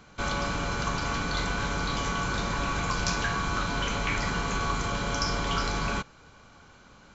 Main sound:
pump